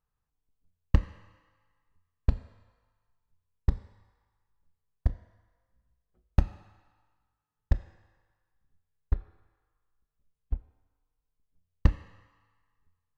16 Bar Guitar Kick with Reverb at 88bpm
(use PO-12 018)